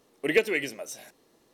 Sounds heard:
speech, human voice